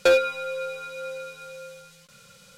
45 bells tone sampled from casio magical light synthesizer